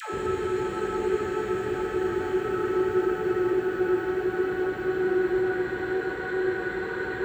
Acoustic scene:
subway station